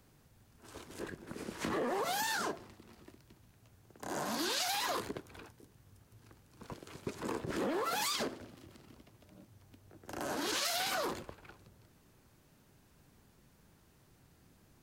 Zipper for a tent or large bag
Zipping open and closed at various speeds. Recorded with a rigid tripod bag, with the intended purpose of voicing a tent being zipped up and down. Raw audio, unprocessed.
canvas, Zipper